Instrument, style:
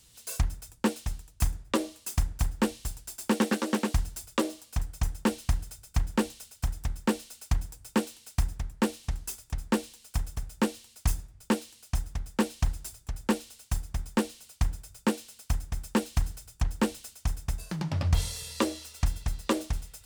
drum kit, rock